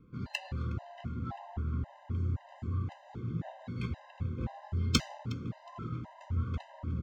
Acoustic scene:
cafe